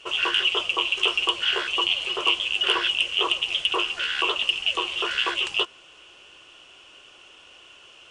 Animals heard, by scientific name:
Boana faber, Elachistocleis bicolor, Physalaemus cuvieri, Scinax perereca, Sphaenorhynchus surdus